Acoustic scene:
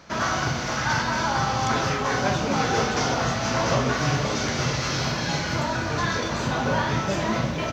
crowded indoor